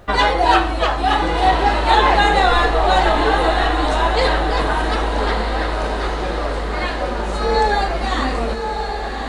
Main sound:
speech